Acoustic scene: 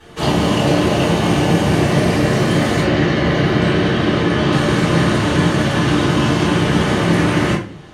park